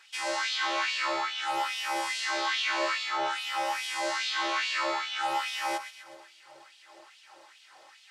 Sound effect made with VOPM. Suggested use - Ambient forcefield loop
FM-synthesis, video-game